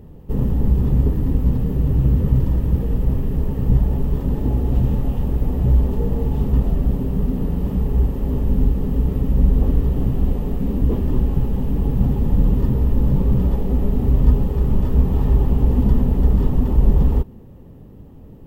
This was recorded on the Budapest train line, from station Budapest Keleti Pályaudvar to station Hatvan city. The recording was made between station Rákos and station Rákosliget. It was made by my MP3 player and a bit equalized and the noise was reduced.
budapest, horror, train